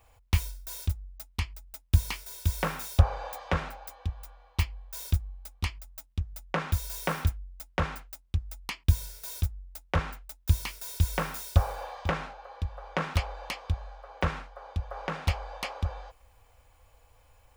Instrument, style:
drum kit, rock